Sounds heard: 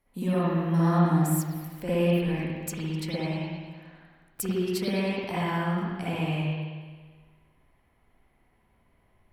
female speech and woman speaking, speech, human voice